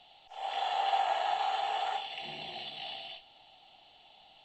10 robot muriendo
robot, muerte, noise